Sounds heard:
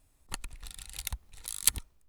camera, mechanisms